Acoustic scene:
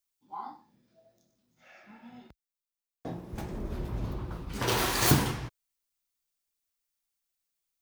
elevator